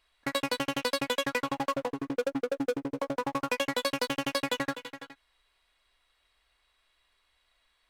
3 ca dnb layers
These are 175 bpm synth layers background music could be brought forward in your mix and used as a synth lead could be used with drum and bass.
atmosphere, drum, house, bass, electro, loop, layers, effect, techno, sound, fx, synth, beat, dance, music, rave, electronic, trance, club